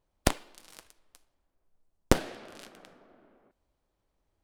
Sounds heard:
fireworks, explosion